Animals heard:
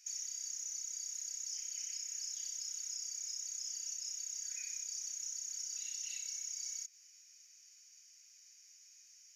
Black-faced Antthrush, Buff-breasted Wren, Cobalt-winged Parakeet, Ringed Woodpecker, unidentified bird